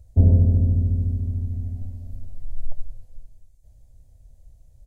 metal hit4
low, metal, hit